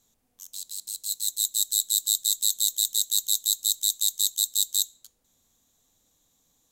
Grasshopper Singing
Singing, Grasshopper, Insect